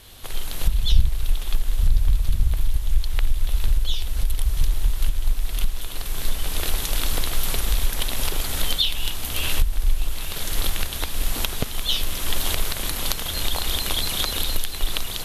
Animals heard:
Hawaii Amakihi